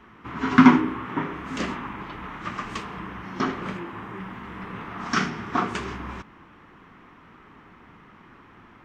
winter snow frost
winter, frost, snow